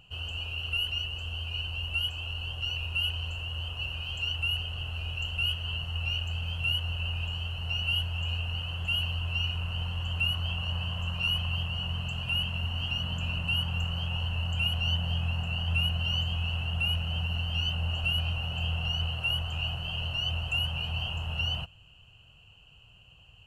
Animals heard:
Northern Cardinal